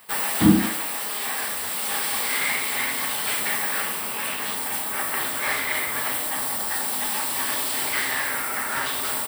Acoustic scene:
restroom